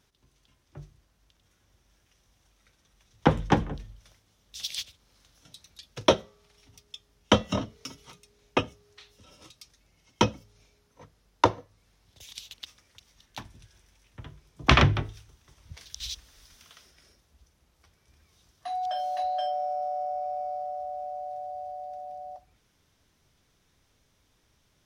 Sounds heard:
bell ringing, wardrobe drawer open close